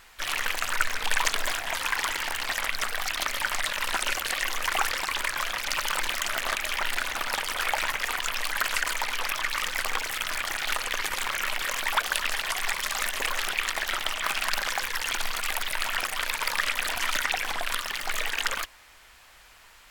broken top creek 09
One in a series of small streams I recorded while backpacking for a few days around a volcano known as Broken Top in central Oregon. Each one has a somewhat unique character and came from small un-named streams or creeks, so the filename is simply organizational. There has been minimal editing, only some cuts to remove handling noise or wind. Recorded with an AT4021 mic into a modified Marantz PMD 661.